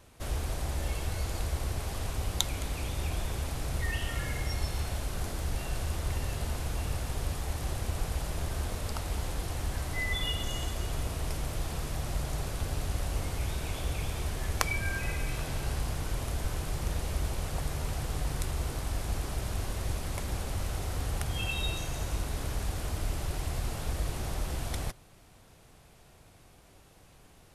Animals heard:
Baltimore Oriole, Wood Thrush